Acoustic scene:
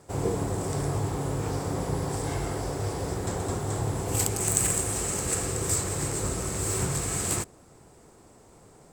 elevator